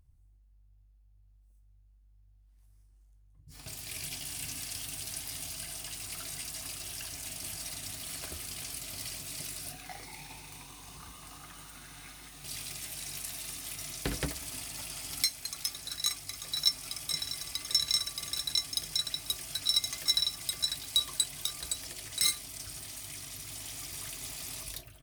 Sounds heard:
cutlery dishes, running water